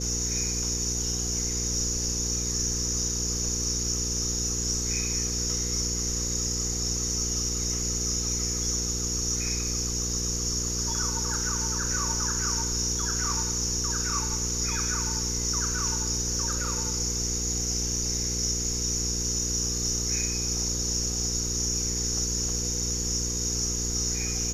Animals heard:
Black-faced Antthrush, Gray-fronted Dove, Great Antshrike, Thrush-like Wren